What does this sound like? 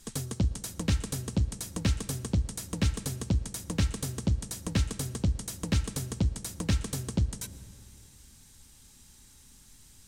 Homework Inspired House/Techno Drum Loop (124 bpm)
124-bpm, beat, drum, drum-loop, drums, hard, house, loop, percussion-loop